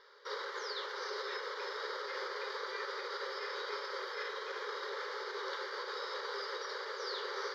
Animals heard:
Rufous-collared Sparrow